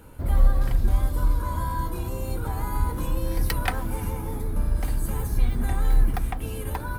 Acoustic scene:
car